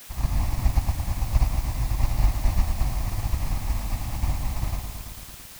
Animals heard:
Red-bellied Woodpecker